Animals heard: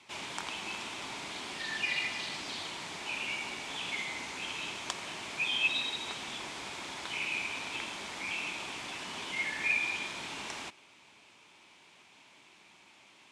American Robin, Ovenbird, Wood Thrush